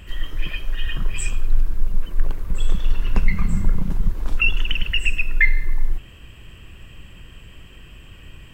Bald Eagle
Field Recording from Glacier Bay, Alazka recorded by Marylou Blakeslee
You'd expect this bird to have a "larger cry"